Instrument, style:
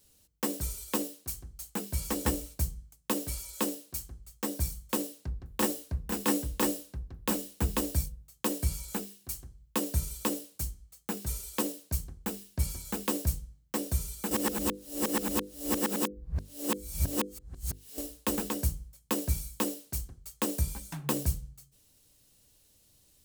drum kit, afrobeat